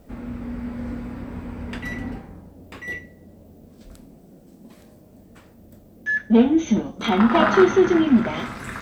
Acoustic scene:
kitchen